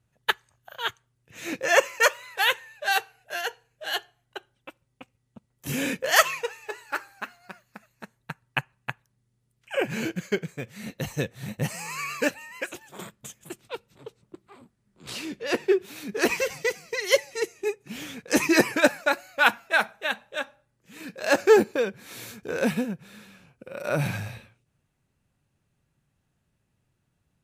Man laughing hard
Man laughs his lungs out
funny, happy, hard, laugh, man